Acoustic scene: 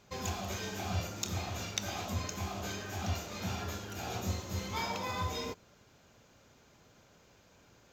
restaurant